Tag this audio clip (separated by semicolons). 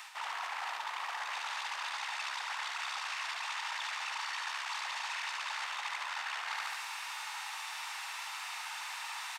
analog; feedback-loop